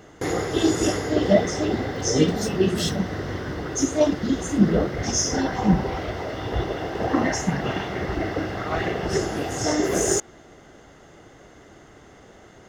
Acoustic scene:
subway